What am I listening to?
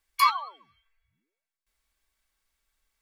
Tweaked percussion and cymbal sounds combined with synths and effects.